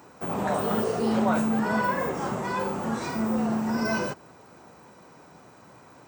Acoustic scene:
cafe